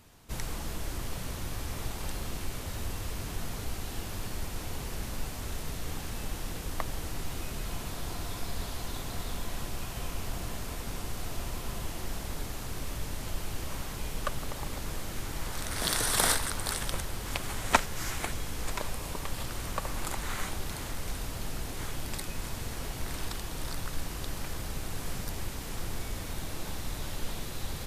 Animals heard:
Ovenbird